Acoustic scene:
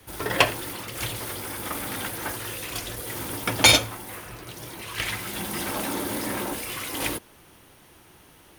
kitchen